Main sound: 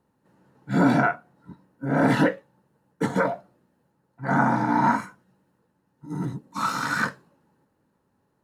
throat clearing